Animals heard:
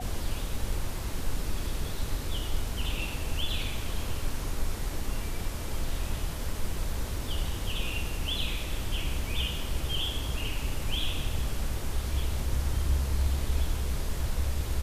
Scarlet Tanager